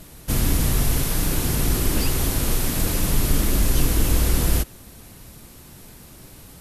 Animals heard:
House Finch